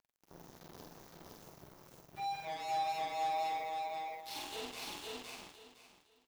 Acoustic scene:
elevator